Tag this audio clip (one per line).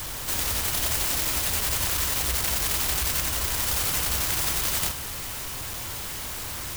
car
hungary
crickets
night
summer
cicades
passing-by